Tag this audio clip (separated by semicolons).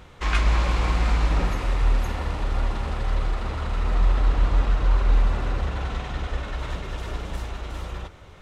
crash; 252basics; dump; truck; garbage; collection; air-brake; bang; kidstuf; screech